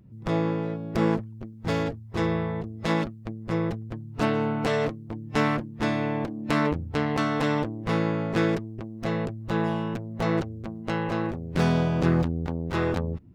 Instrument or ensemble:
acoustic guitar